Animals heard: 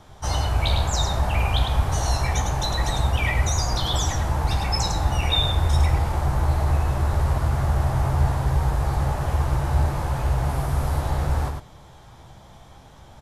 Gray Catbird